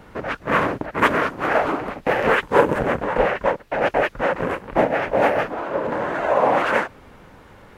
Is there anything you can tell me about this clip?
Foam Microphone Wind Screen 02
ASMR, foam, handling, pulling, scrape, scraping, scratch, scratching, touching